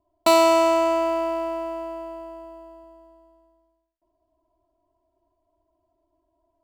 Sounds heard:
acoustic guitar, guitar, plucked string instrument, musical instrument, music